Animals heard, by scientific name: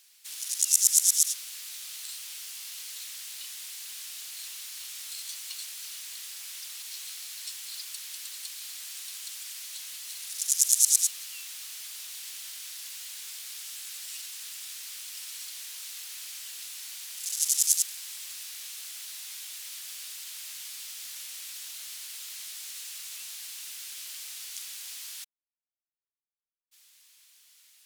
Pseudochorthippus parallelus